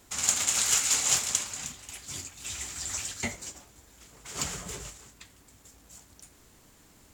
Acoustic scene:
kitchen